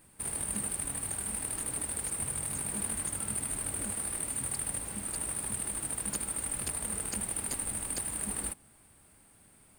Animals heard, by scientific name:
Eupholidoptera smyrnensis